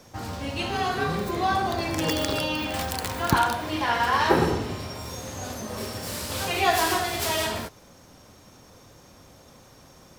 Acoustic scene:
cafe